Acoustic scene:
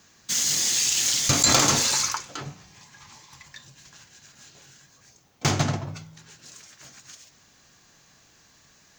kitchen